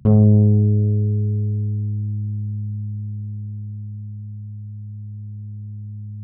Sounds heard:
bass guitar, guitar, plucked string instrument, musical instrument, music